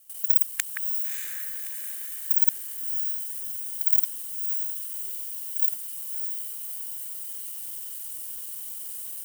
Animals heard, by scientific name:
Pterolepis spoliata